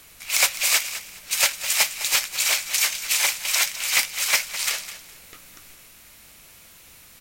The sound of dry seasoning being shaken in a plastic bottle.